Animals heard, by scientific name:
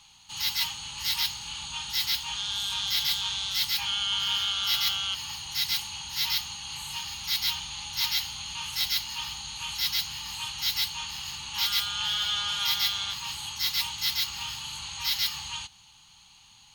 Pterophylla camellifolia